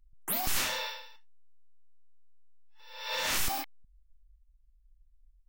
Sudden Teleportation
shot, sci-fi, teleportation, laser, disappear, effect, spaceship, scifi, space, digital, alien, teleport, signal